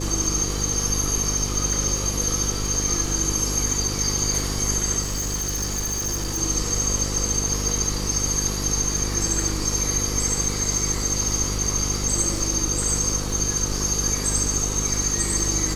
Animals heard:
Black-faced Antthrush, Blue-gray Saltator, Gray-fronted Dove, Great Antshrike